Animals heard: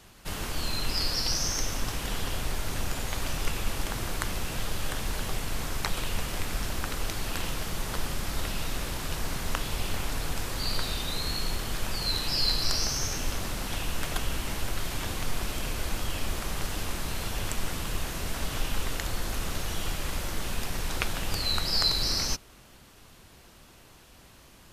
Black-throated Blue Warbler, Eastern Wood pewee, Red-eyed Vireo